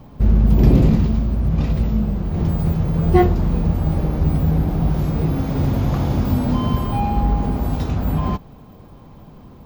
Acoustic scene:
bus